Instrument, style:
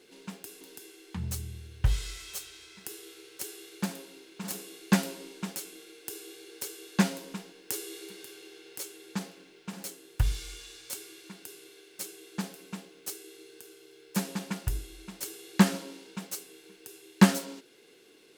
drum kit, jazz